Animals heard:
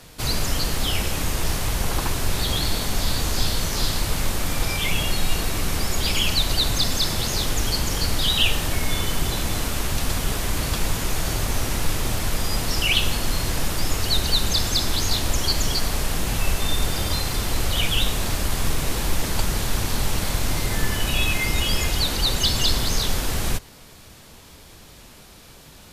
Hermit Thrush, Indigo Bunting, Ovenbird, Red-eyed Vireo